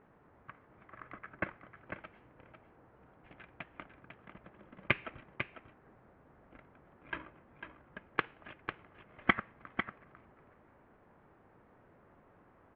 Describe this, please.
Opening a CD case
case, cd, close, compact, disc, open